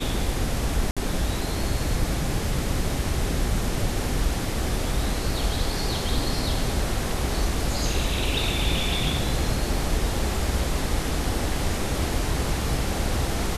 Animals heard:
Common Yellowthroat, Eastern Wood-Pewee, House Wren